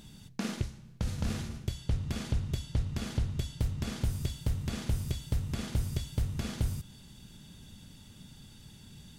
rock1 intro 140bpm
Simple 4 bars rock intro
drums, rock